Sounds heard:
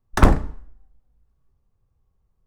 slam, wood, door, domestic sounds and home sounds